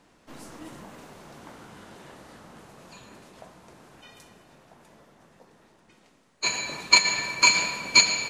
Streets of Riga, Latvia. Men at work
street sounds in Riga